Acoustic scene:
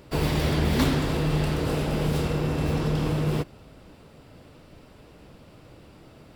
subway station